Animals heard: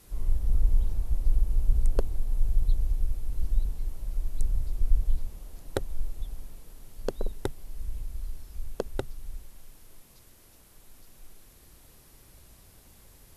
Japanese Bush Warbler